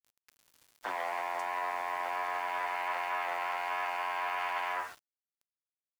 The scala of the Revheim brass lure.